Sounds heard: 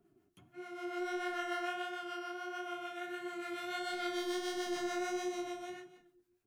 bowed string instrument, musical instrument, music